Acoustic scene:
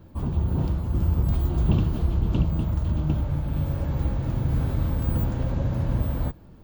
bus